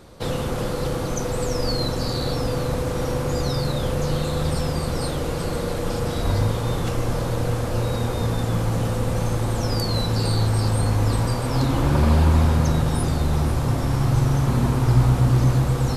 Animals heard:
Rufous-collared Sparrow